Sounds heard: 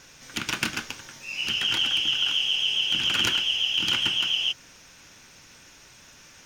bell ringing, keyboard typing, vacuum cleaner